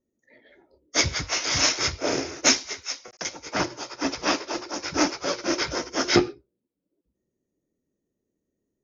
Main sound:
sniff